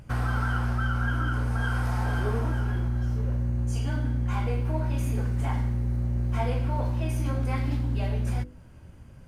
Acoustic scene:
subway station